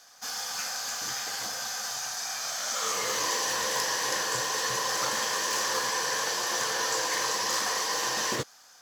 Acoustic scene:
restroom